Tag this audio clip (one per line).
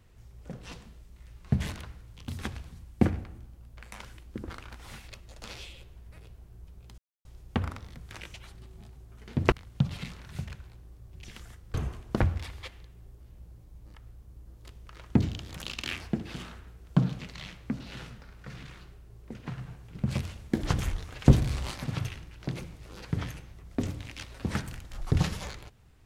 footsteps
pasos
steps